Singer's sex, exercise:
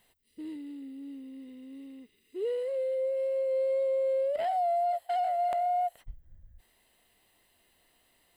female, long tones